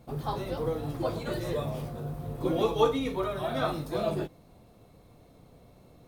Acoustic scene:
crowded indoor